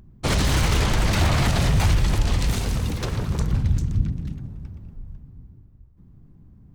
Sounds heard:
boom, explosion